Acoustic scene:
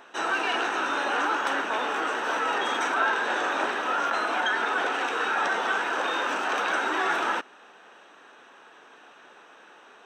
subway station